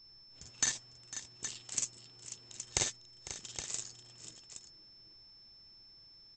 The sound of someone opening and closing a butterfly knife
butterfly-knife, metal